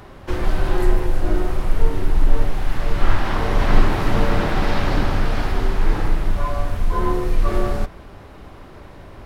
Hotel do Mar 2012-2
Hotel do Mar,Sesimbra, Portugal 19-Aug-2012 22:46, recorded with a Zoom H1, internal mic with standard windscreen.
Ambiance recording.
My room had a balcony next to the hotel bar. There is the sound of live piano music, people in the bar balcony, sound of glasses and the seawaves on the beach below.
For this recording I had just repositioned the mic to capture the sound of a boat approaching the beach. The humm of the engine can be heard during the first half of this recording.
Close to the end of the recording the piano music ends. Although there were several people in the bar, only one person claps briefly. How sad...